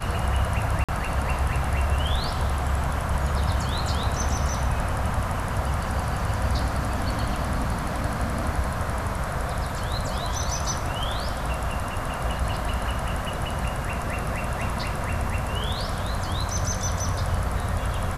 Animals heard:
American Goldfinch, Northern Cardinal